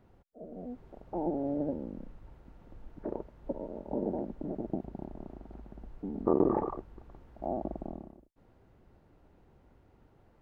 sonido tripas
ruido tripa belly noise
tripa, noise, ruido, belly